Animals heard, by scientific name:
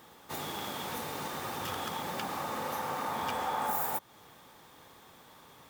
Antaxius difformis